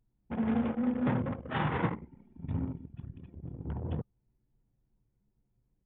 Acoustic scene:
elevator